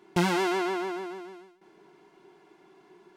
Cartoon, Stunned 02
cartoon, stun, colossus, stunned, nostalgia, character, hit, nostalgic, rpg